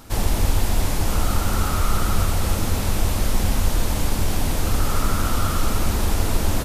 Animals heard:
Hairy Woodpecker